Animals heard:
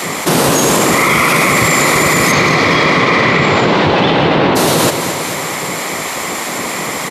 Cedar Waxwing